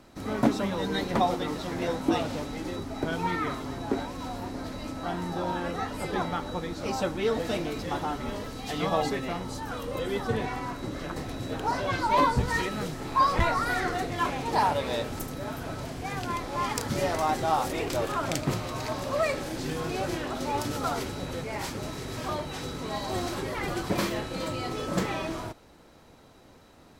McDonalds Restaurant at Counter (UK)
Recorded activity at a UK McDonalds restaurant counter (why not) using a Zoom H2, edited on Cool Edit Pro, 19th July 2014
Ambiance, Public, People